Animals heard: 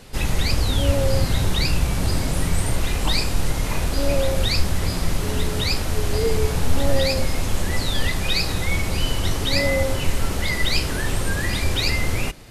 Azara's Spinetail, Yellow-backed Oriole, unidentified bird